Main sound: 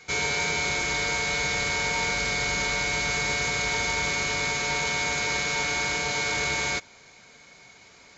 pump